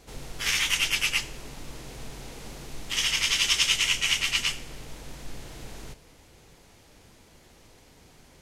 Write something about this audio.
bird call at night
Bird call recorded at night.
bird, bird-call, dr-100, field-recording, night, outdoor, tascam